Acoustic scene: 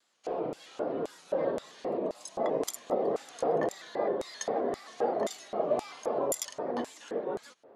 restaurant